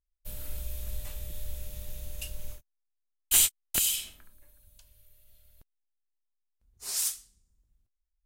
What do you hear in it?
Air pressurising
Turning the air valve feeding air to power tools such as air-powered metal grinders and metal cutters. Recorded using onboard mics of the Roland r26.